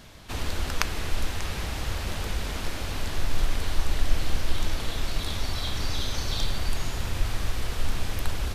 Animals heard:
Black-throated Green Warbler, Ovenbird